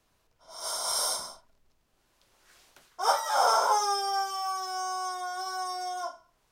rubber chicken10
A toy rubber chicken
toy, cartoony, scream, honk, screaming, honking